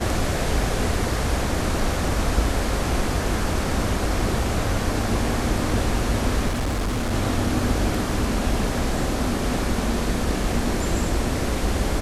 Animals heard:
Black-capped Chickadee